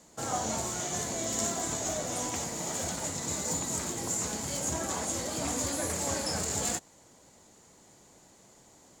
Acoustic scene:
crowded indoor